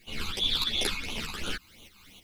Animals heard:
Iiwi, Omao